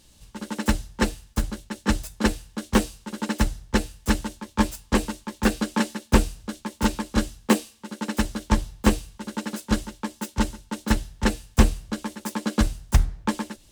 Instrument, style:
drum kit, jazz